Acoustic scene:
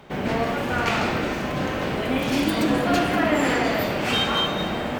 subway station